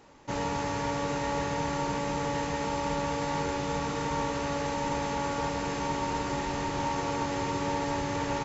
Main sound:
fan